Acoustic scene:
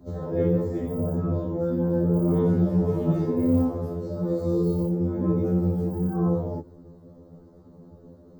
crowded indoor